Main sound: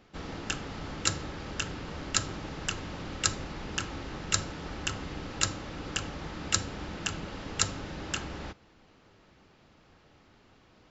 valve